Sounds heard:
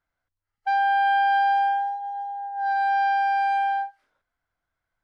wind instrument and woodwind instrument, musical instrument, music